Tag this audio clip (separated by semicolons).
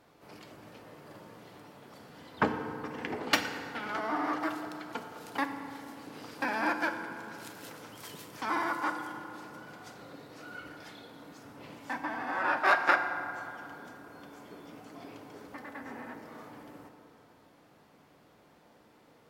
Chicken; buck; farm; animal